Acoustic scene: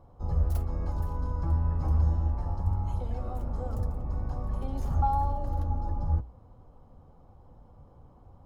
car